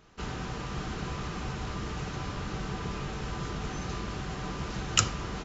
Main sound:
valve